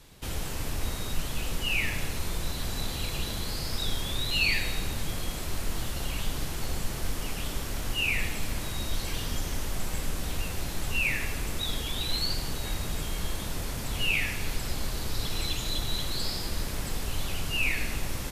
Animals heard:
Black-capped Chickadee, Black-throated Blue Warbler, Eastern Wood pewee, Golden-crowned Kinglet, Red-eyed Vireo, Veery